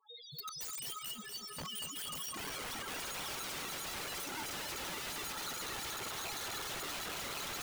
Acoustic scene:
restroom